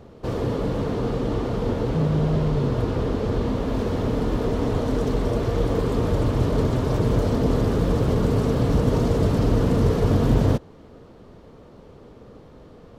Inside the car during a car wash at Costco.
vehicle, water, car, car-wash